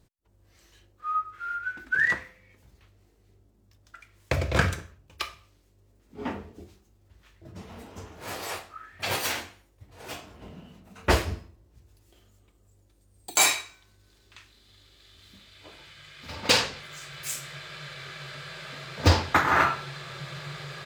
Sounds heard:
cutlery dishes, wardrobe drawer open close